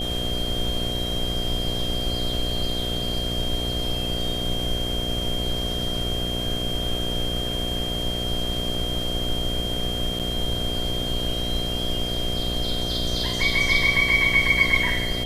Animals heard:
Common Yellowthroat, Hermit Thrush, Ovenbird, Pileated Woodpecker, Red-eyed Vireo, Winter Wren